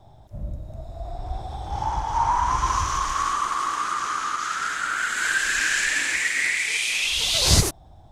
Woosh2 Up 4b 135bpm
Upward woosh
4 bars @ 135bpm
beatbox, creative, loop, dare-19